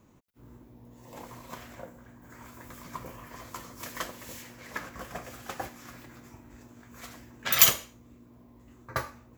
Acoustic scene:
kitchen